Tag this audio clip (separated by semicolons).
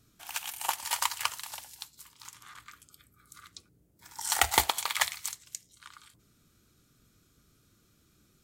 munch; grow; pepper; vines; eat; interior; wet; apple; crunch; chew; zombie; bell; bite